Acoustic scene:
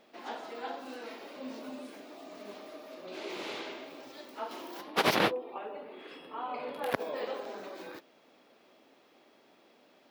crowded indoor